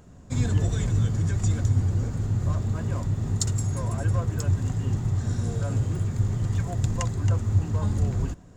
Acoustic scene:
car